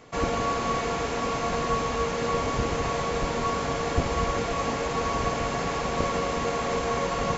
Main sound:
fan